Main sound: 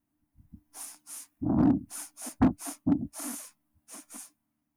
sniff